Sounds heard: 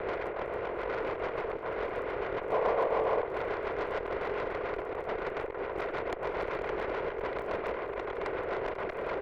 footsteps, window open close